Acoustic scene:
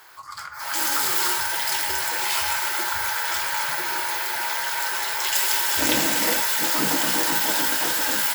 restroom